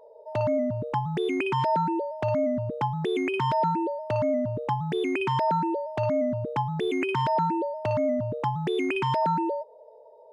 Unused Sequence that I recorded using my modular analog synth